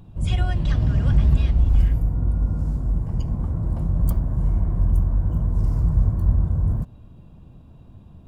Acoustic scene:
car